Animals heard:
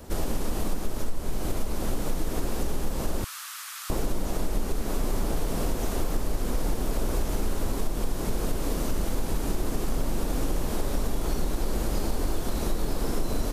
Winter Wren